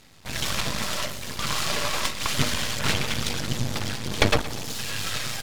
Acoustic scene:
kitchen